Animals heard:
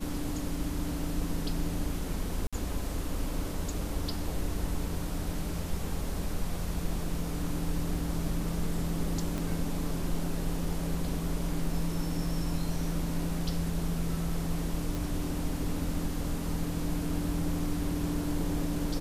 Black-throated Green Warbler